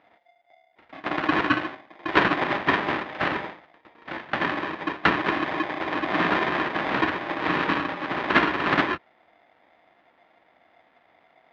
table scrape2
More scraping... you never know. Recorded indoor with a zoom H4 and a sennheizer long gun microphone.
table, scrape